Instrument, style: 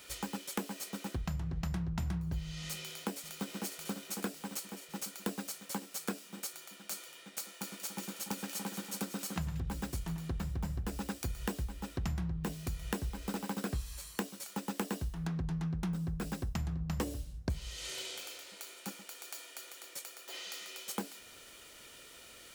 drum kit, jazz